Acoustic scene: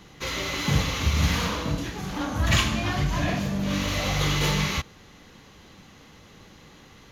cafe